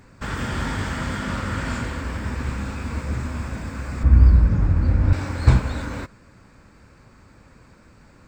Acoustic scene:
residential area